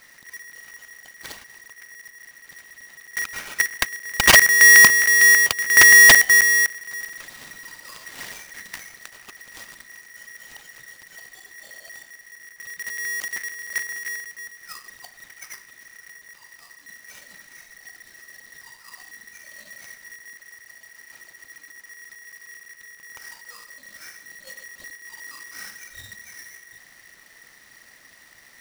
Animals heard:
Apapane, Hawaii Akepa, Iiwi